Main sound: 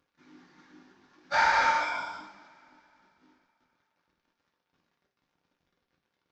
sigh